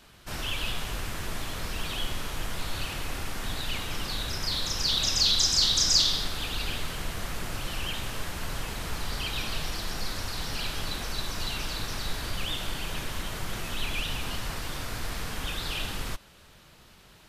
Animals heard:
Ovenbird, Red-eyed Vireo